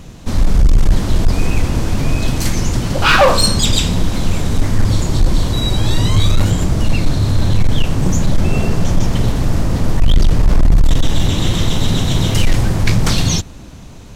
Red-capped Mangabeys calling with grackles and catbirds in the background. Recorded with a Zoom H2.
catbird, field-recording, grackle, mangabey, monkey, primates, zoo